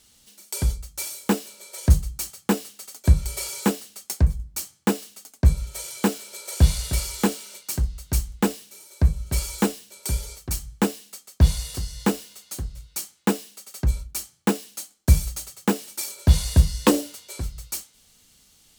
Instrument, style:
drum kit, rock